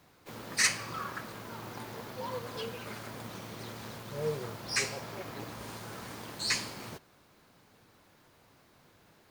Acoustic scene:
park